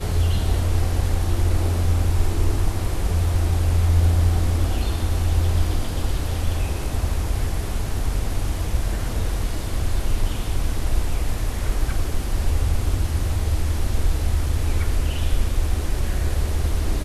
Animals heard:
Red-eyed Vireo